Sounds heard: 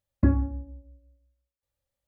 bowed string instrument, musical instrument, music